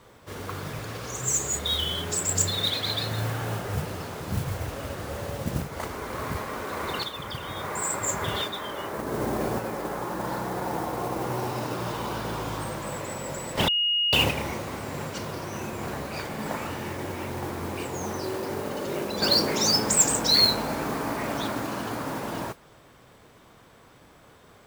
Blackbird possibly
I didn't see which bird this was as I was recording a video and kept the clip for this audio. I have cut the volume of a passing car. The bird singing maybe a blackbird, possibly blue tit, robin comes to mind or a starling which do imitate other birds.
off-video, March, morning, rural-garden, field-recording, South-Yorkshire